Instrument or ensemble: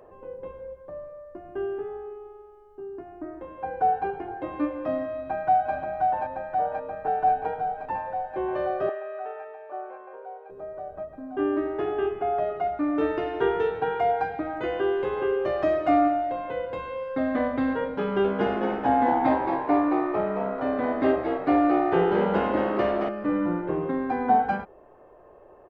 solo piano